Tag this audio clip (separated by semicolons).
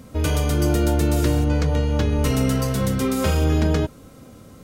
melody; games; gameloop; ingame; organ; bells; happy; tune; synth; loop; game; sound; piano; music